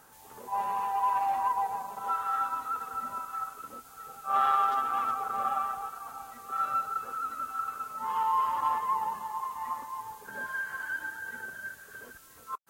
"Noir" Reel by Hainbach
Created by Hainbach aka Stefan Paul Goetsch, formatted for use in the Make Noise soundhack Morphagene.
"I call it Noir, since it is has a vibe of film noir to it. I made this with scoring for picture or theatre in mind, recording piano, percussion, synths on a Telefunken M15 and Nagra III and playing that back on half speed. All music is harmonically related, so it should not grind too much when switching apruptly. I left some space for new splices in the end, as I feel that makes it more playable."